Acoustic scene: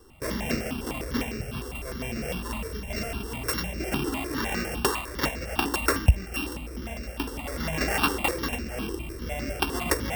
restaurant